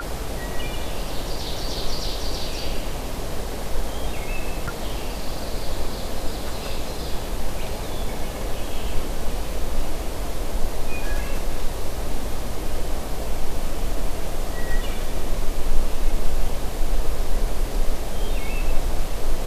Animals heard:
Ovenbird, Pine Warbler, Red-eyed Vireo, Wood Thrush